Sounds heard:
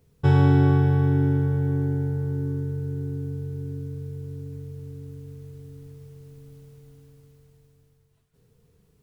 acoustic guitar, strum, guitar, plucked string instrument, musical instrument, music